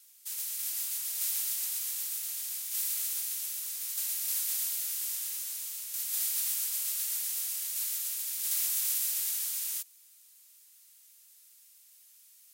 This sample is part of the "Space Drone 3" sample pack. 1minute of pure ambient space drone. Shaker like noises.
ambient, drone, reaktor, soundscape, space